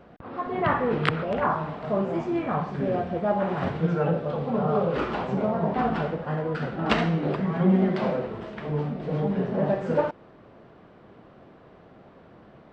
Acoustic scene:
crowded indoor